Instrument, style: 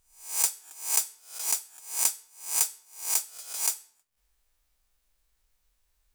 drum kit, hiphop